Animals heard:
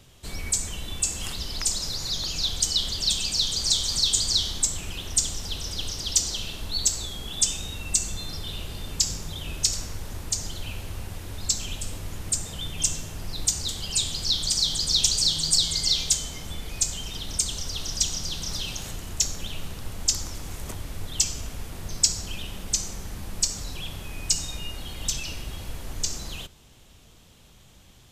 Chestnut-sided Warbler, Eastern Chipmunk, Eastern Wood pewee, Hermit Thrush, Ovenbird, Red-eyed Vireo